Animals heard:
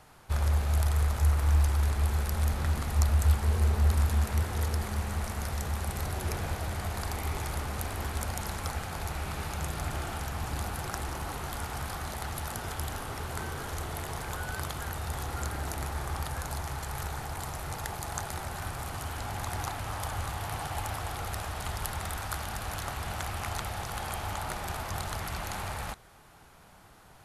Blue Jay, Canada Goose